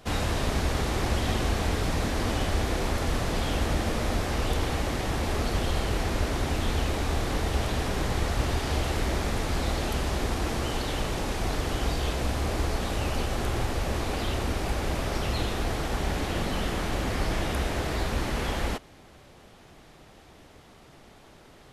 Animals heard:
Red-eyed Vireo